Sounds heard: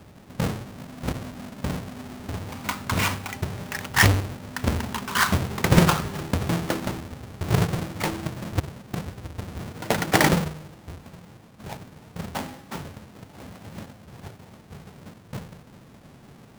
door open close, footsteps